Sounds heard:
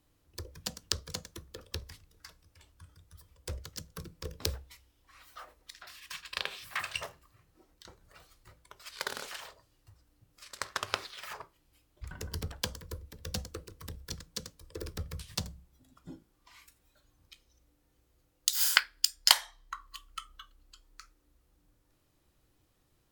keyboard typing